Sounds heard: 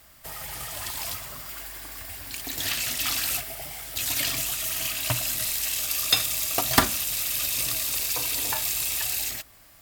sink (filling or washing), water tap and faucet, domestic sounds and home sounds